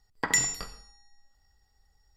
weapon drop
Fight SFX- dropping weapon to floor
over, player, death, clatter, sword, fall, drop, dying, end, impact, metallic, game, clang